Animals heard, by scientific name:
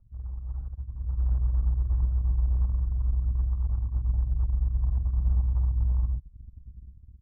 Chorthippus brunneus